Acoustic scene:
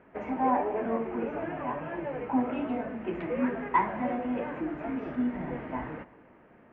subway station